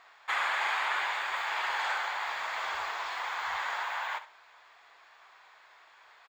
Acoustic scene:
street